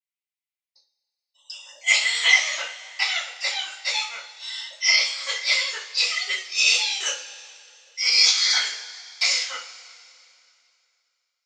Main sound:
cough